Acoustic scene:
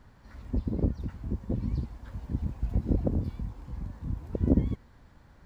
park